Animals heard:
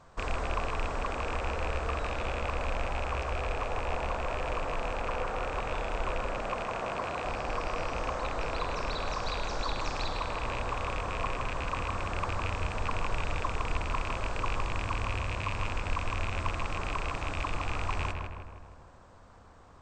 Black-throated Blue Warbler, Eastern Chipmunk, Ovenbird